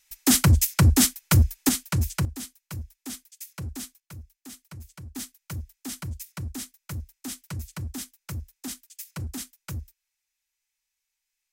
inline - drum-loop-hard-02
172 bpm hard drum and bass drum loop.
drumnbass, drum, dnb